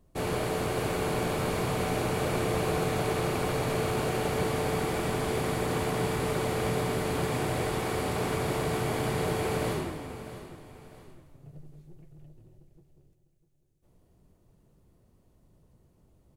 Bathroom Exhaust Fan
Fan, Exhaust, kitchen, Bathroom